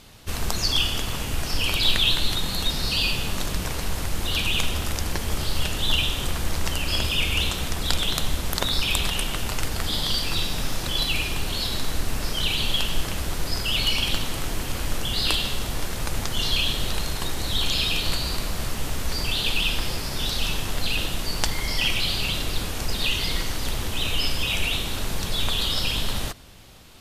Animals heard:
Black-throated Blue Warbler, Eastern Wood pewee, Red-eyed Vireo